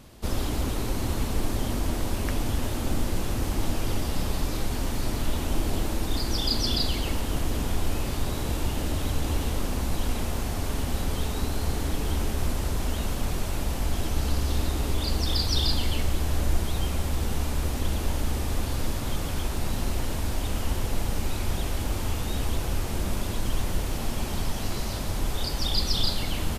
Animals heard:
Chestnut-sided Warbler, Eastern Wood pewee, Mourning Warbler, Red-eyed Vireo